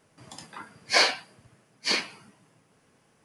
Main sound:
sniff